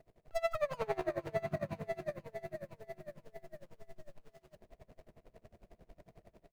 Spacey guitar sound, slide from high E string 12th fret up. Added some reverb and delay.
effect, guitar, mystic, slide, space